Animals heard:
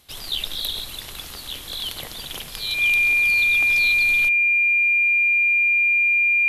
Eurasian Skylark